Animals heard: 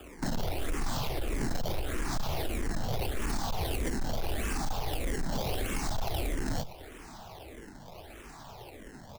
Ovenbird, Red-eyed Vireo, Wood Thrush